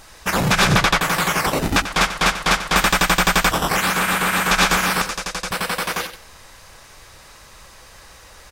Bend a drumsample of mine!
This is one of my glitch sounds! please tell me what you'll use it for :D
game, console, droid, error, drum, art, robotic, android, bit, Glitch, rgb, experiment, system, spaceship, virus, space, failure, machine, databending, artificial, command, cyborg, robot, computer